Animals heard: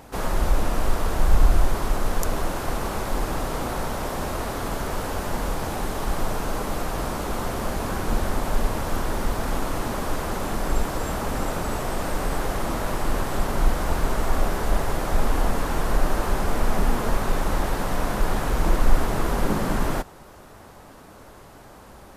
Golden-crowned Kinglet